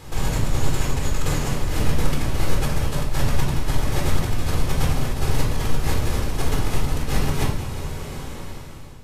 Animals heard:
Black-and-white Warbler